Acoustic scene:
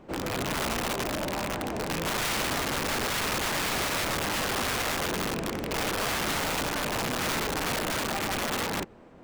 subway station